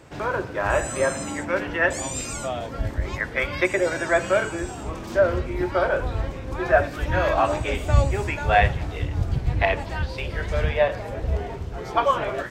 VA State Fair # 2 (Photo Booth Hawker)
Male voice encouraging crowd to "come check out your photo."
fair, virginia, state, hawker, photo